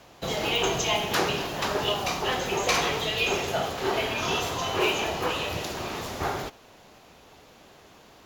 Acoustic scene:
subway station